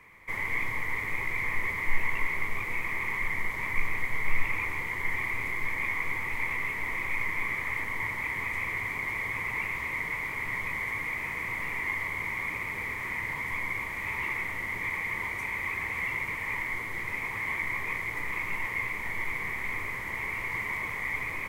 Frogs at Alsea River
Frogs at night time. Many thanks for lsitening!
night-sounds, ambiance, animal-sounds, nature, field-recording, frogs